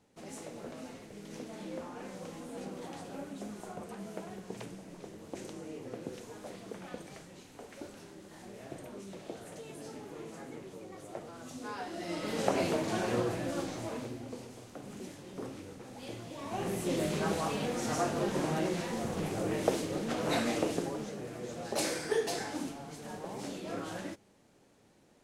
murmurs of people at a painting exhibition. Recorded inside the Thyssen Musem, Madrid. Olympus LS10 internal mics
voice, ambiance, museum, field-recording